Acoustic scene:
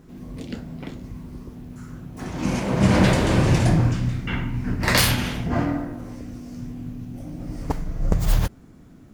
elevator